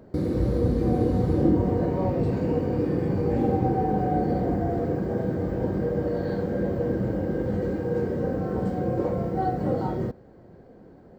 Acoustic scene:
subway